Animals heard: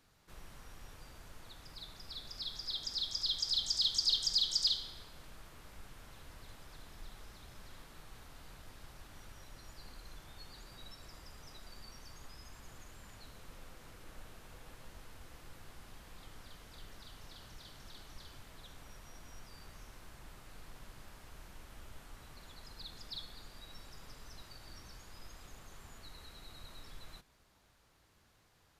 Black-throated Green Warbler, Ovenbird, Winter Wren